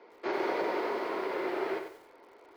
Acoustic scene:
street